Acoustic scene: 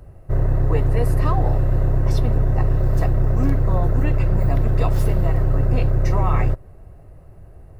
car